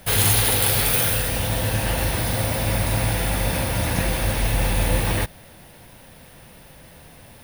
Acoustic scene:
restroom